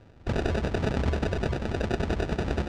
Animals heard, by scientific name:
Tettigonia viridissima